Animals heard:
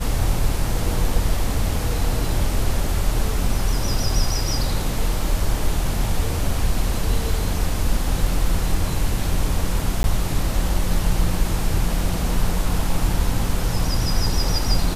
Mourning Dove, Yellow-rumped Warbler